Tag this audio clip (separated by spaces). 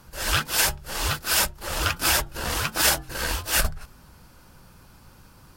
CZ Czech Panska saw